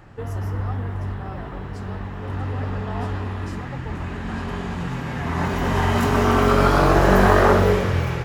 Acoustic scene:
residential area